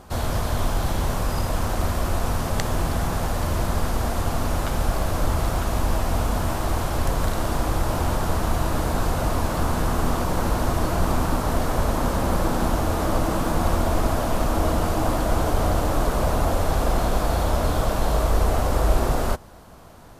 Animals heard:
Ovenbird